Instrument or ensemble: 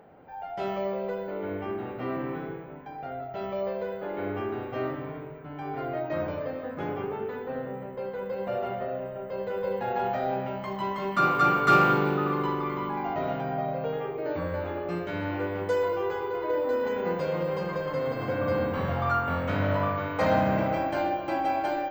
solo piano